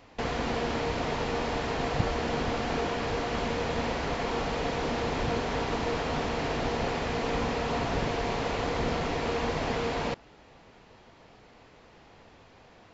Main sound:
fan